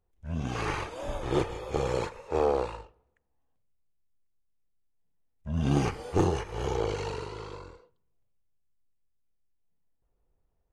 Just laughing in the mic and setting rate to half.
Recorded with Zoom H2. Edited with Audacity.